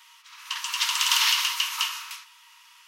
automatic elevator door
Automatic-door, campus-upf, close, mechanic, open